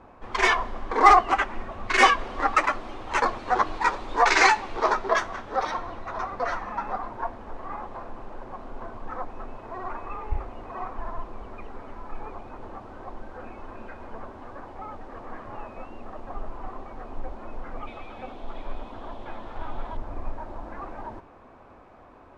Brent geese flying overhead in Essex Wetland
Numerous distant Brent geese which finally fly overhead and away. Recorded on a windy winter afternoon near Skippers Island, Hamford Water Nature Reserve, Essex, Uk. Recorded with a Zoom H6 MSH-6 stereo mic on a windy winter (January) afternoon.
Hamford-water-nature-reserve, uk, birds, honking, flapping, bird, msh-6, flight, Hamfordwater, Brent, flapping-wings, wings, essex, birdsong, zoom-h6, msh6, h6, field-recording, estuary, outside-ambient, ambience, hamford-water, stereo, nature, England, ambi, geese, flying-geese, Brent-geese